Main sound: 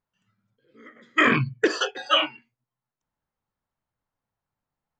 throat clearing